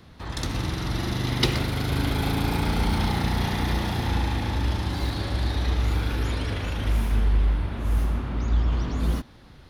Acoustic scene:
residential area